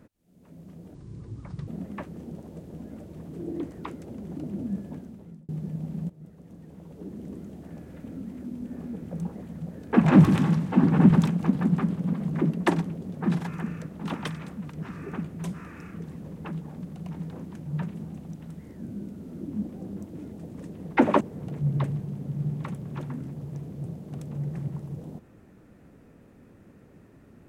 Jää ritisee, kumahtelee, vonkuu, räsähtelee ja paukkuu jäidenlähdön aikaan. Taustalla joitain lintuja.
Paikka/Place: Suomi / Finland / Vihti
Aika/Date: 05.04.1989